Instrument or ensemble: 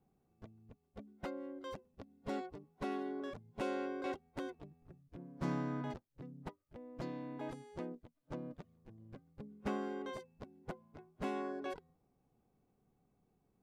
acoustic guitar